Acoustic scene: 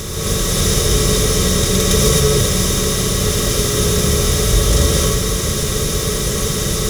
car